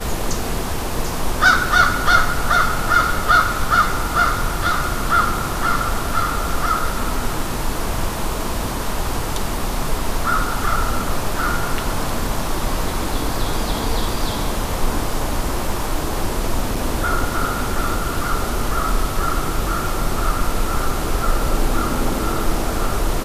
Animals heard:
American Crow, Ovenbird